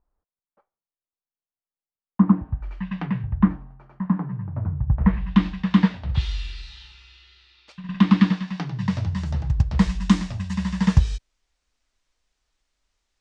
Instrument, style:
drum kit, hiphop